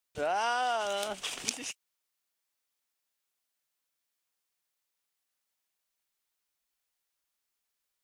Recorded at a protest to save Anvil Hill, on the way to write out human sign that says "save Anvil Hill" - unfortunately the plans to build more mines has gone ahead.